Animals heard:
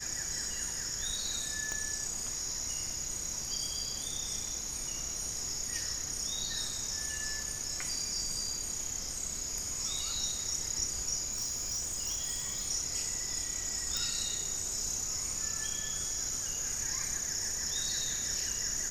Black-faced Antthrush, Buff-throated Woodcreeper, Cinereous Tinamou, Piratic Flycatcher, Thrush-like Wren